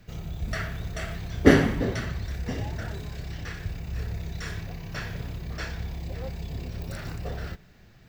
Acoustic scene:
residential area